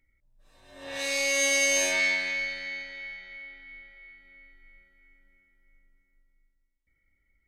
Cymbal recorded with Rode NT 5 Mics in the Studio. Editing with REAPER.